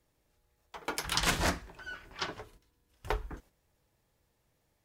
Wooden Door Open 1
Wooden Door Closing Slamming open